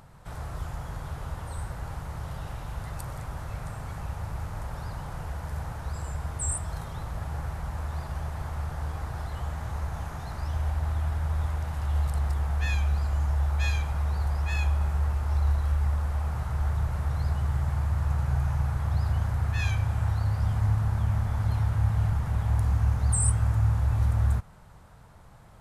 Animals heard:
Blue Jay, White-throated Sparrow